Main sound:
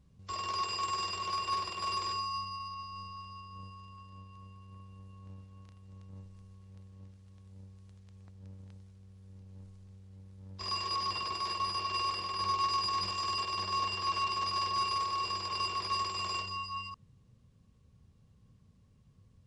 doorbell